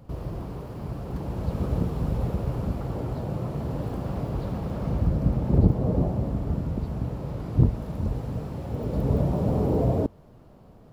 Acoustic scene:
park